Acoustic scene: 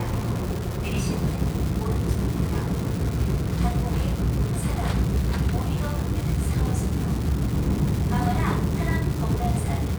subway